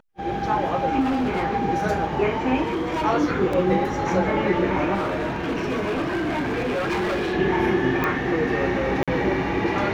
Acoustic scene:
subway